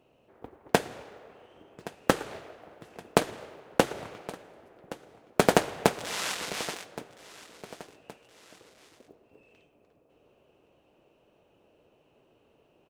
Some smallish fireworks at semi-close perspective, not much cheering.
AKG C522, DMP3, M-Audio 1010, Ardour.